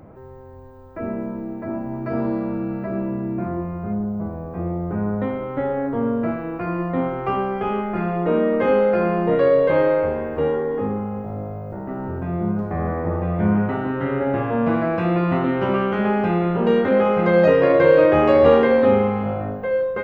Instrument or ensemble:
solo piano